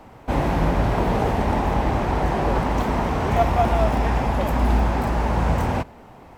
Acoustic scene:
street